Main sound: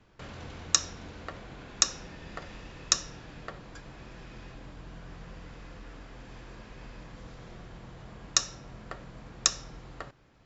valve